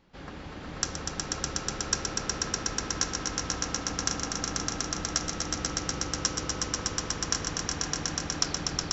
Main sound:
valve